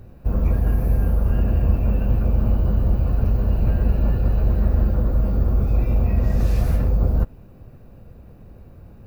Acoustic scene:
bus